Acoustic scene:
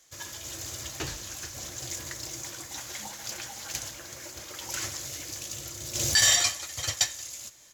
kitchen